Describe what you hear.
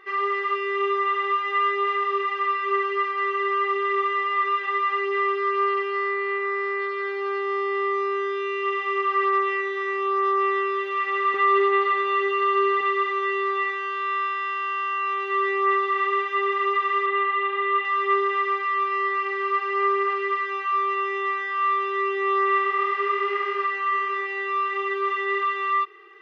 EBow guitar drone - G3
An EBow-ed guitar drone in the key of G minor
In this instance the note sustained is G3
Performed with an EBow on a Gibson SG with P90 pickups
Can be layered with the other drones in this pack for a piece of music in Gm
drone, EBow, G-minor, guitar, sustained-note